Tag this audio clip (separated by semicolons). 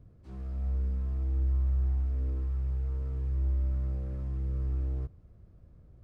c1; flute; pad; stereo; swirly